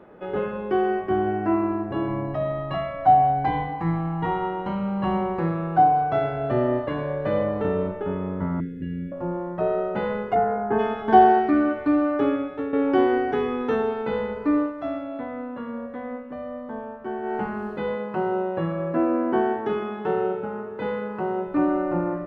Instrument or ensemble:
solo piano